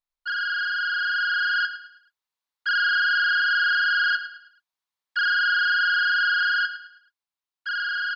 Phone Ringing
A simple electronic phone ring made in the Hybrid 3 synthesizer.
call, cell, mobile, phone, ring, ringing, telephone